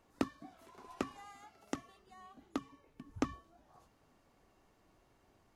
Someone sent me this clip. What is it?
From the playground